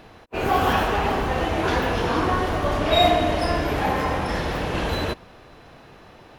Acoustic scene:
subway station